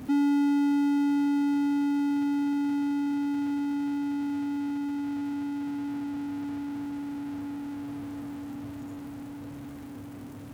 GENDER GBPL1h
CASA DA MÚSICA's VIRTUAL GAMELAN
The Casa da Música's Javanese Gamelan aggregates more than 250 sounds recorded from its various parts: Bonang, Gambang, Gender, Kenong, Saron, Kethuk, Kempyang, Gongs and Drums.
This virtual Gamelan is composed by three multi-instrument sections:
a) Instruments in Pelog scale
b) Instruments in Slendro scale
c) Gongs and Drums
Instruments in the Gamelan
The Casa da Música's Javanese Gamelan is composed by different instrument families:
1. Keys
GENDER (thin bronze bars) Penerus (small)
Barung (medium) Slenthem (big)
GAMBANG (wooden bars)
SARON (thick bronze bars) Peking (small)
Barung (medium) Demung (big)
2. Gongs
Laid Gongs BONANG
Penerus (small)
Barung (medium) KENONG
KETHUK KEMPYANG
Hanged Gongs AGENG
SUWUKAN KEMPUL
3. Drums
KENDHANG KETIPUNG (small)
KENDHANG CIBLON (medium)
KENDHANG GENDHING (big)
Tuning
The Casa da Música's Javanese Gamelan has two sets, one for each scale: Pelog and Slendro.